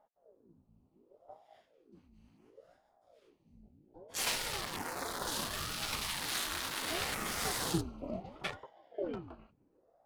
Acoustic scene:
restroom